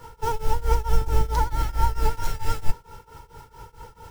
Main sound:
mosquito